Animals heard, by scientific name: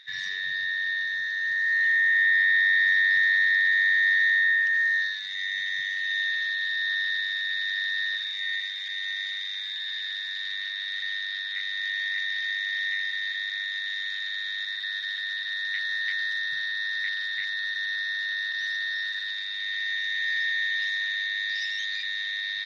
Glaucopsaltria viridis